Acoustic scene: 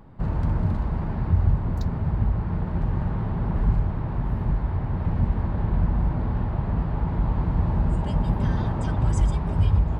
car